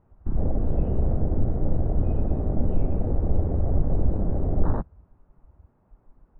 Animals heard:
Black-throated Blue Warbler, Red-eyed Vireo, Wood Thrush